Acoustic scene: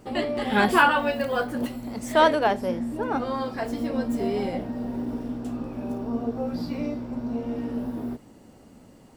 cafe